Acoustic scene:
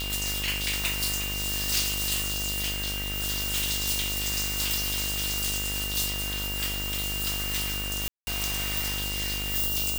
restroom